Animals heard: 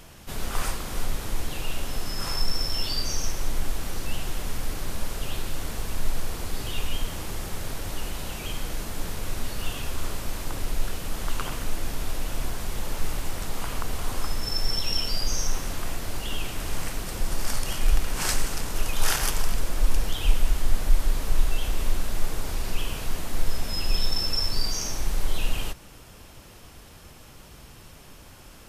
Black-throated Green Warbler, Red-eyed Vireo